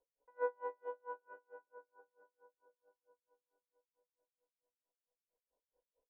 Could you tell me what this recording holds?
Trumpet Musical Orgasm
Musical representation of a climax. Thanks to Tony Boldt for playing the trumpet.
brass, climax, musical, orgasm, pleasure, reverb, trumpet